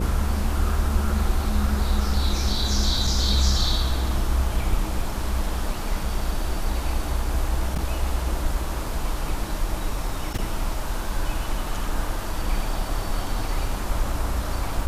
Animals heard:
Dark-eyed Junco, Ovenbird